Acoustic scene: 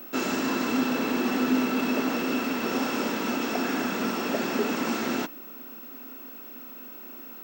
subway station